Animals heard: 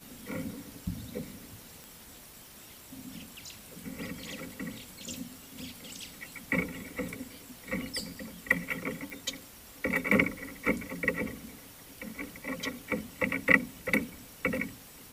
Red-headed Weaver, White-browed Sparrow-Weaver